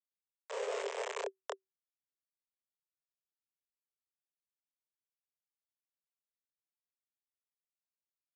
Synthesized Thunder 02
Synthesized using a Korg microKorg
weather, synthesis